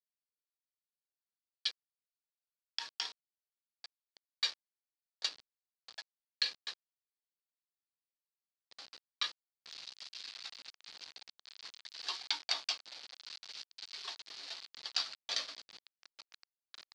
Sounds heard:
cutlery dishes, running water